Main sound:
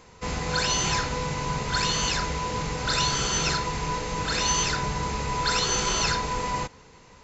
slide rail